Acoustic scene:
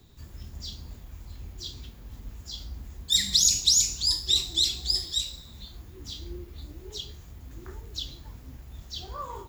park